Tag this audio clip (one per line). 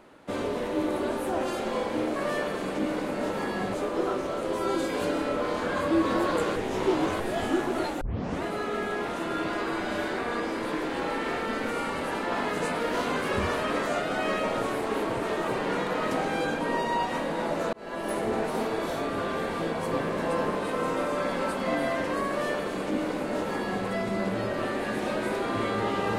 strings
theatre